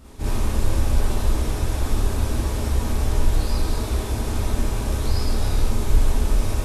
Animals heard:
Eastern Phoebe